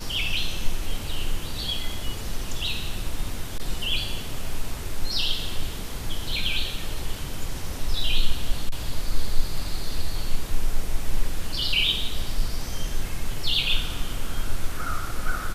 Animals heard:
American Crow, Black-capped Chickadee, Black-throated Blue Warbler, Pine Warbler, Red-eyed Vireo, Scarlet Tanager, Wood Thrush